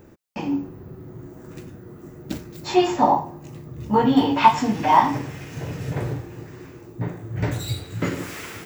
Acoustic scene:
elevator